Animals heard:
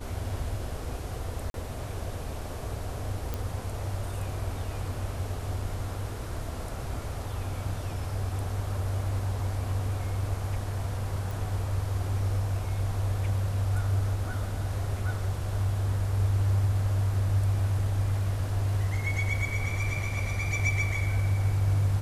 American Crow, Pileated Woodpecker